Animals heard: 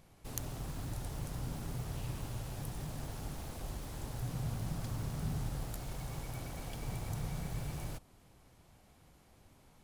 Pileated Woodpecker